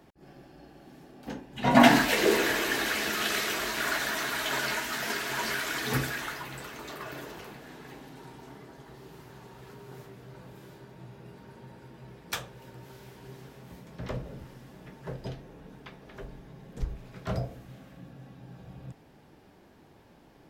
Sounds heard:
door open close, footsteps, light switch, toilet flushing